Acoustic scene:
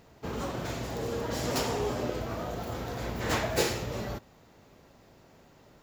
crowded indoor